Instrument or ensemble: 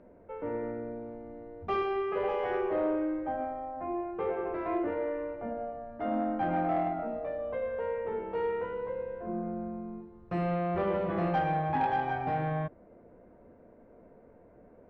solo piano